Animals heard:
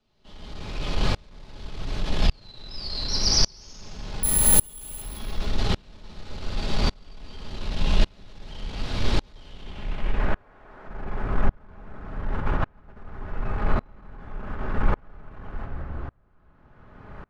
Black-throated Blue Warbler, Black-throated Green Warbler, Hermit Thrush, Scarlet Tanager